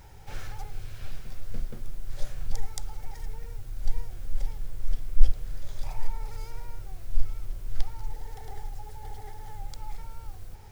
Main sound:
mosquito